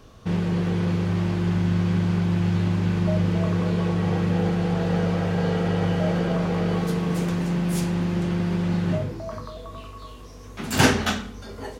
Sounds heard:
footsteps, microwave, phone ringing